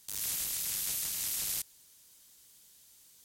own recorded;)
i will use it in 1 of my hardstyle tracks. you wil find it soon here: